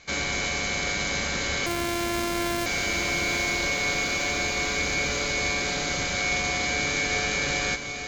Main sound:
pump